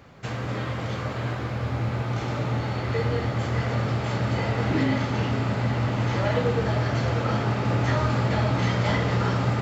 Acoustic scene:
elevator